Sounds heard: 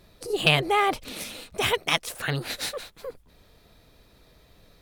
laughter, human voice